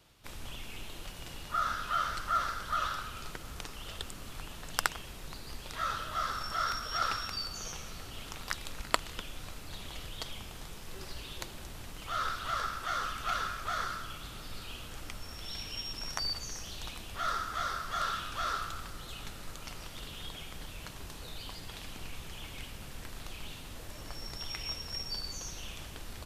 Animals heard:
American Crow, Black-throated Green Warbler, Red-eyed Vireo